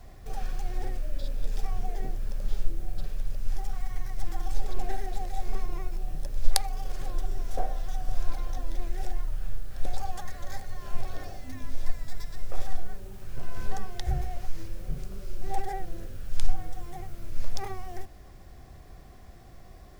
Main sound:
mosquito